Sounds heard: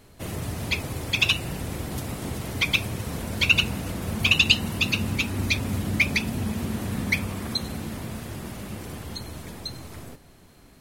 bird, wild animals, animal